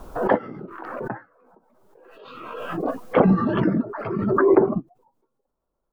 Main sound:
cough